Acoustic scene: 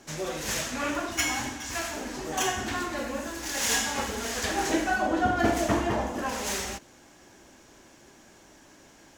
crowded indoor